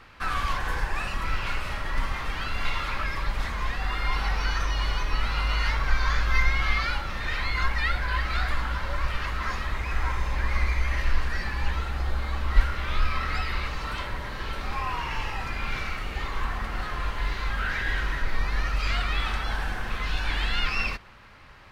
Kids in level 1 (cấp 1) school (year 1 to 5)
Kids play in school level 1 (cấp 1). Use Zoom 1 microphone. 2014.12.04 13:00
school, playground, children, kids, school-yard